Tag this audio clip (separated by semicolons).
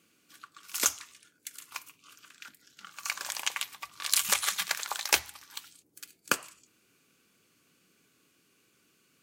munch; grow; pepper; vines; eat; interior; wet; apple; crunch; chew; zombie; bell; bite